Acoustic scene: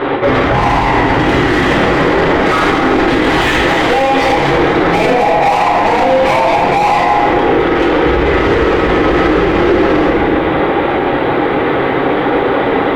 elevator